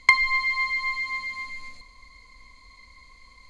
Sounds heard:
keyboard (musical), musical instrument, music